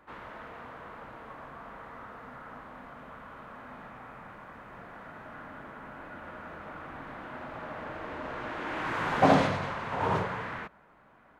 18092014 s3 under flyover 001
Fieldrecording made during field pilot reseach (Moving modernization
project conducted in the Department of Ethnology and Cultural
Anthropology at Adam Mickiewicz University in Poznan by Agata Stanisz and Waldemar Kuligowski). Under the S3 flyover in Świebodzin (on the crossroad with the national road no. 92).
street, traffic, poland, road, flyover, fieldrecording, wiebodzin, noise, car, lubusz